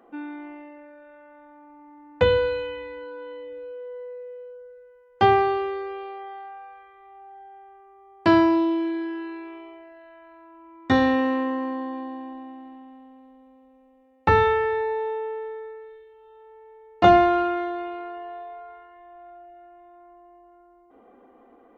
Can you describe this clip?
F Major Lydian
f, lydian, major